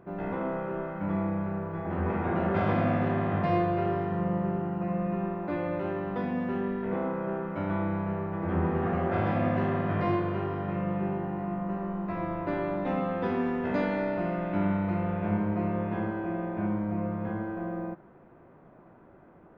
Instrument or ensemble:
solo piano